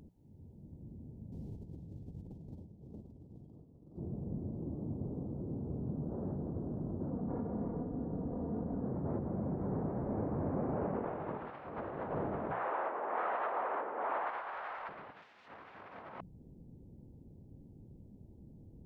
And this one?
ARP Odyssey wind
ARP Odyssey rushing wind sound, created with noise generator and filter resonance.
analog, ARP, noise, Odyssey, synth, synthesizer, wind